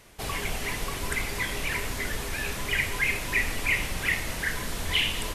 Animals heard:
Yellow-whiskered Greenbul